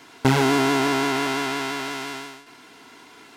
Cartoon, Dizzy
This sound can for example be used in cartoons - you name it!